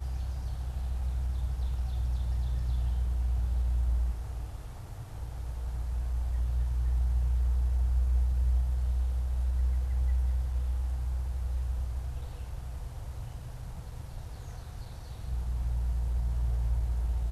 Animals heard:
American Robin, Ovenbird